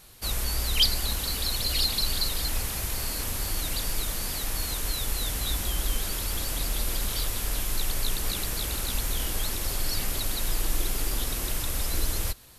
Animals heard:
Eurasian Skylark